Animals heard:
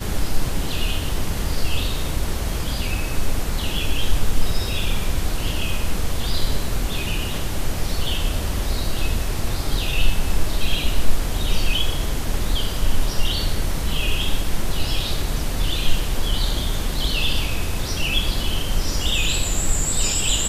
Black-and-white Warbler, Red-eyed Vireo